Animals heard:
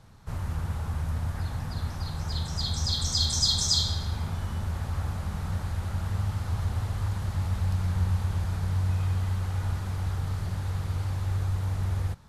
Ovenbird, Wood Thrush